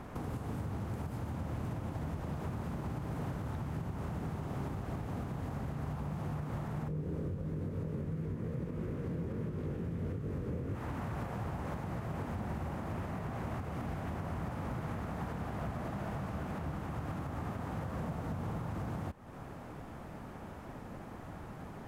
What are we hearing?
Ambience City Quiet Night Air Tone
general-noise, atmo, airtone, night, white-noise, city, ambience, tone, atmos, ambient, atmospheric, background-sound, soundscape, background, air